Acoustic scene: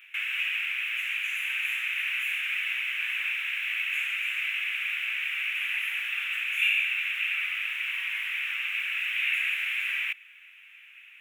cafe